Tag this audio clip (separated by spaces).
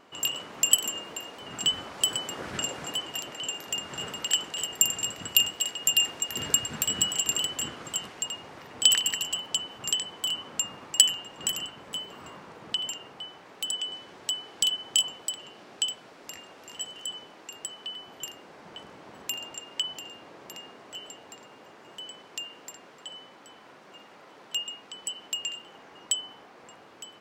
gusts chimes wind windchimes